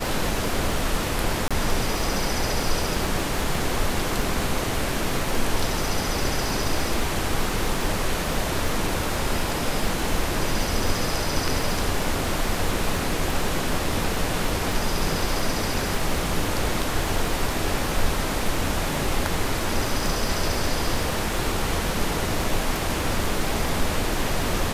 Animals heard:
Black-throated Green Warbler, Dark-eyed Junco